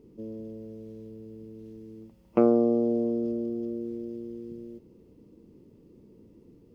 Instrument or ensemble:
electric guitar